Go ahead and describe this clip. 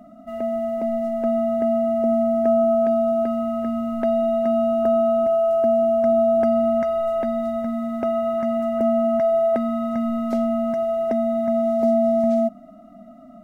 singing-bowl-beat
A singing bowl hit repeatedly with the leather part of the mallet.
harmonic, thalamus-lab, tibetan, tibetan-bowl